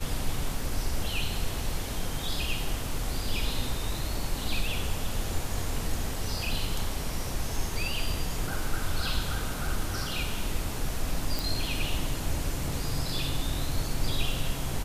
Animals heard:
American Crow, Black-throated Green Warbler, Blackburnian Warbler, Eastern Wood pewee, Great Crested Flycatcher, Red-eyed Vireo